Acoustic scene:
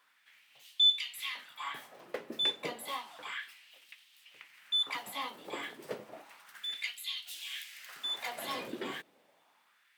bus